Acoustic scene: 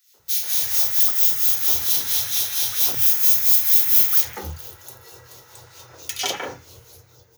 restroom